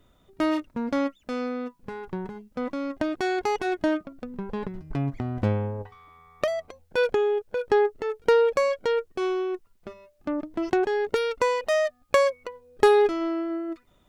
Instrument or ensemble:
acoustic guitar